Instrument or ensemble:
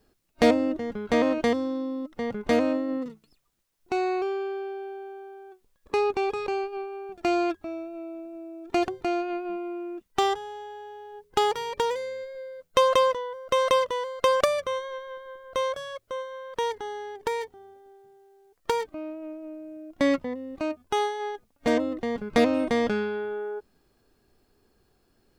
acoustic guitar